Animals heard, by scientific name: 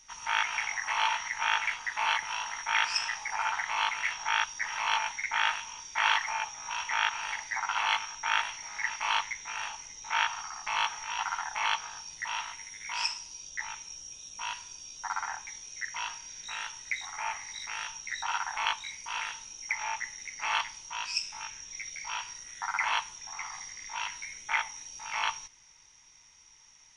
Dendropsophus minutus, Pithecopus azureus, Scinax fuscovarius